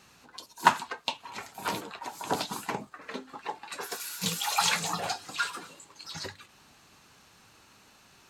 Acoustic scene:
kitchen